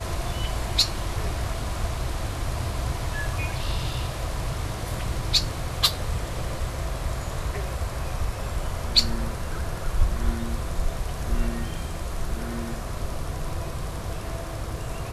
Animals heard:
Red-winged Blackbird, Wood Thrush